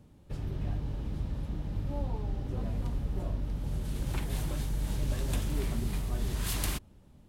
local train - stops - exiting into railway station
local train stops, interior perspective, exit into railway station. recorded with zoom h2n and slightly edited with audacity. location: Riihimaki - Finland date: may 2015
location-helsinki-Finland, train, exit, railway-station, field-recording, interior